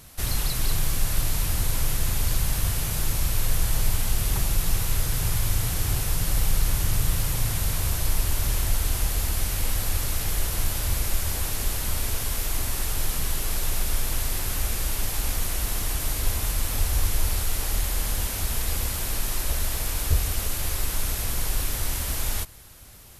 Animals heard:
Hawaii Amakihi